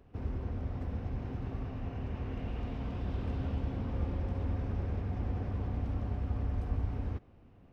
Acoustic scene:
car